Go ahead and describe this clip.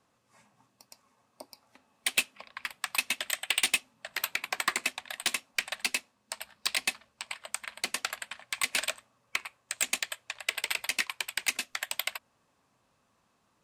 Few (realistic) clicks on a keyboard. Go ahead and do whatever you want with this.
key, keyboard, typing, type, computer, click, keys